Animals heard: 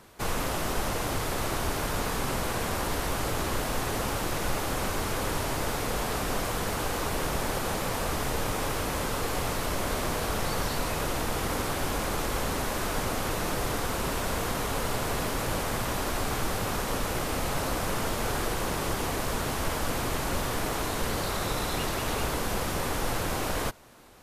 Fox Sparrow